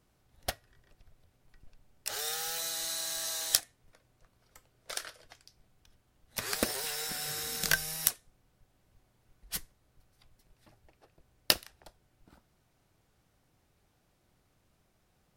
SX-70 Polaroid Land Camera Operation
The sound of me clicking the shutter button and taking a photo with my Polaroid SX-70 film camera. This specific model was purchased in 1975, and has all original parts.
Recorded on a Zoom H1.
film-camera, land-camera, operation, use